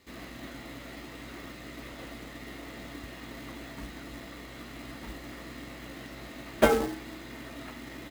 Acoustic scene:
kitchen